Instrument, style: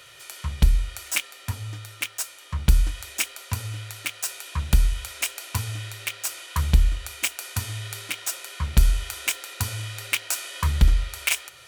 drum kit, latin